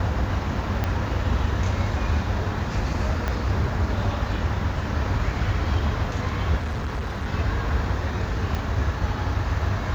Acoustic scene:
residential area